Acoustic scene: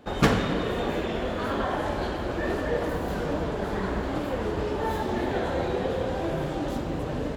crowded indoor